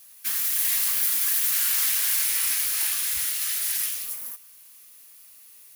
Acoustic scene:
restroom